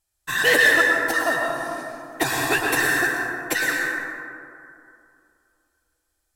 Me coughing.
Thank you!
cough, coughing, male-cough